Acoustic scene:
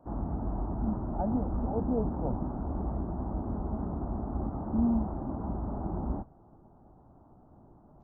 park